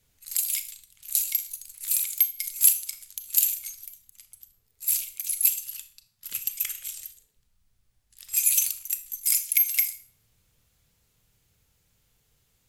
Sound of keys moving around. I used it to emphasize a guy walking.
foley, movement